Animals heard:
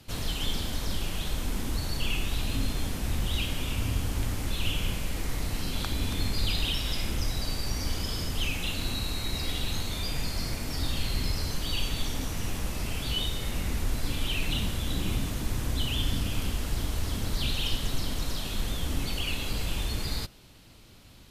Eastern Wood pewee, Ovenbird, Red-eyed Vireo, Winter Wren